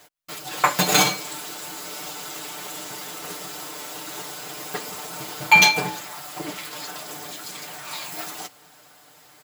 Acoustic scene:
kitchen